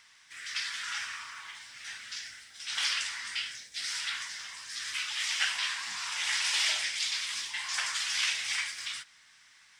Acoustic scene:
restroom